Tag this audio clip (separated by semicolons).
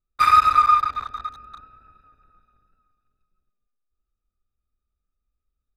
millennia; sport; atm; ball; game; sonar; tennis; audio; percussive; processed; sample; pong; preamp; manipulated; ping; technica; note; notes; melodic; asdic; melodyne; tuned